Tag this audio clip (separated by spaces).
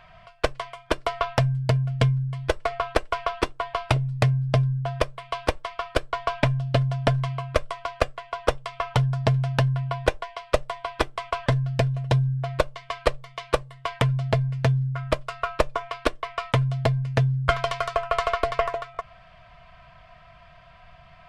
rhythms hand-percussion drums